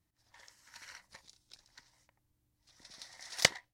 This is a tape measure being drawn out and back in.